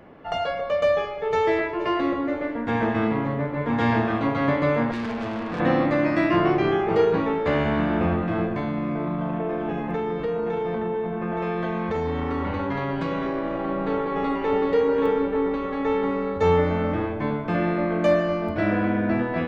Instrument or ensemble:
solo piano